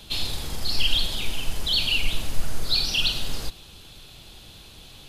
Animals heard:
Ovenbird, Red Squirrel, Red-eyed Vireo